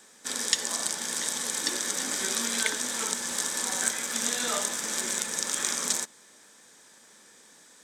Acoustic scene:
restaurant